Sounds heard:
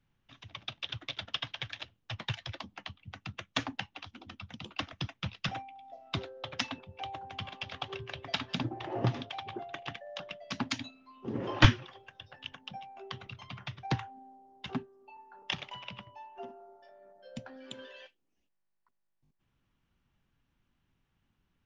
keyboard typing, phone ringing, wardrobe drawer open close